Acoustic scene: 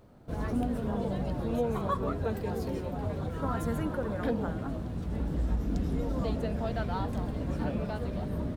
subway